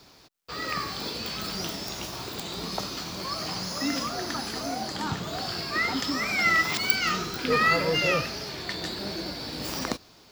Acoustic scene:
park